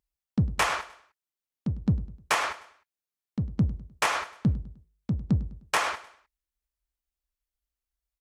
8-bit drum loop